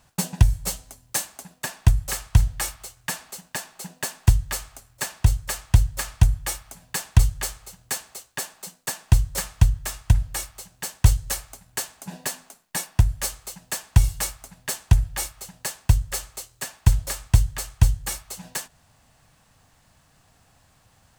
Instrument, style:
drum kit, neworleans